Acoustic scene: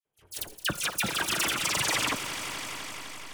kitchen